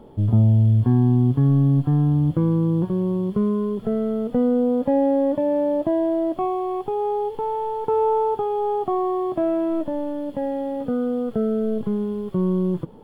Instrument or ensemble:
electric guitar